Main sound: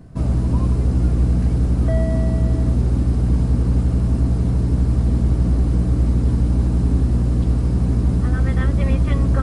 airplane